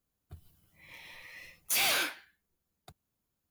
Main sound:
sneeze